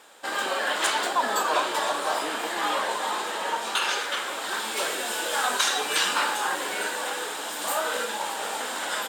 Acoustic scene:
restaurant